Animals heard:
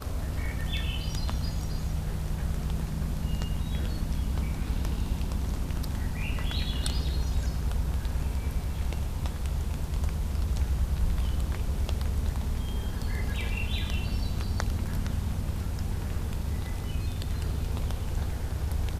Hermit Thrush, Red-winged Blackbird, Swainson's Thrush